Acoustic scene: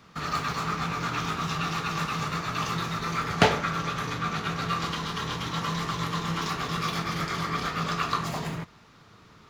restroom